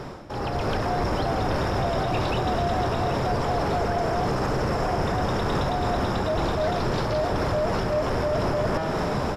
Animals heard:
African Bare-eyed Thrush, Emerald-spotted Wood-Dove